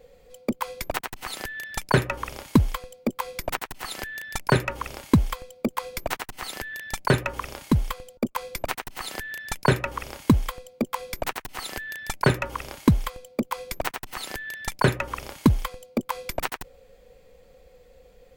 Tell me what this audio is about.
slow metal
loop, minimal, harsh, percussion, beat, techno, industrial